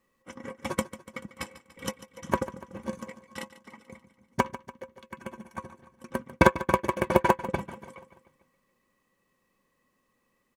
delphis SPRING SWITCH 1
Selfmade tools where the microphone is placed into it. Mics Studio Projects S4 and RAMSA S1 (Panasonic). Record direct into Cubase4 with vst3 GATE, COMPRESSOR and LIMITER. Samples are not edit. Used pvc pipes, guitar strings, balloon, rubber, spring etc.
pipe, s4, spring